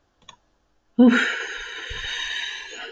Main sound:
sigh